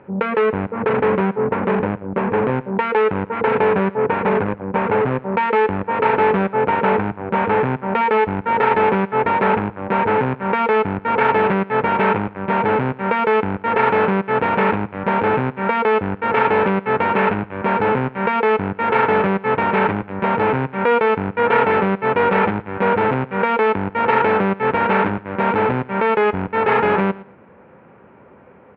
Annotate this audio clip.
Distorted analog trip